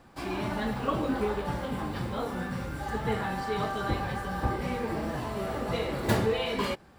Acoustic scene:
cafe